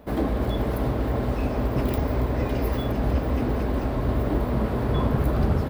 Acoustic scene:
street